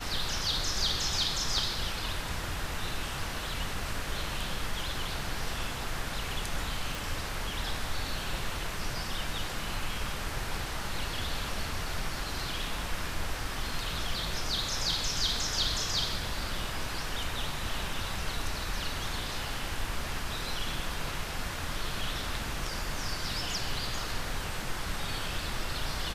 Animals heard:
Louisiana Waterthrush, Ovenbird, Red-eyed Vireo